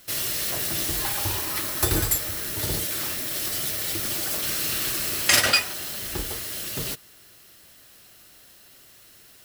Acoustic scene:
kitchen